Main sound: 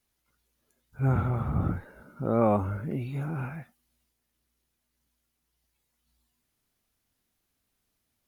sigh